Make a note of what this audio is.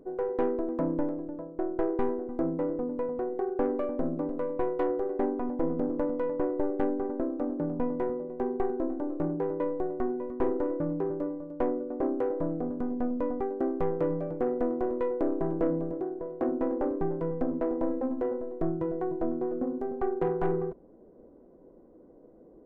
A thing I made from Otomata. It is a free sound maker.
pop, intro, tune